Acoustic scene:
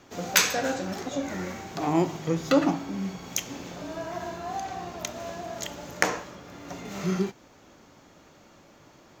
restaurant